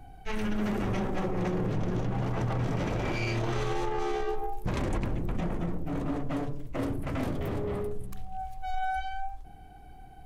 metal gate 03
Large metal gate squeaks rattles and bangs.
bangs, gate, large, metal, rattles, squeaks